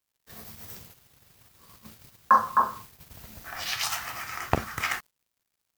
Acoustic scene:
restroom